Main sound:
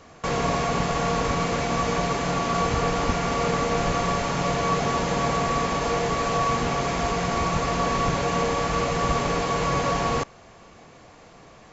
fan